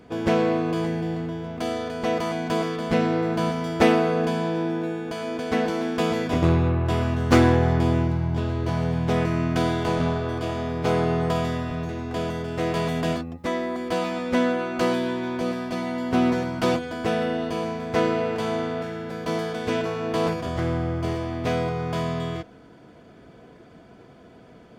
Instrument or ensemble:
acoustic guitar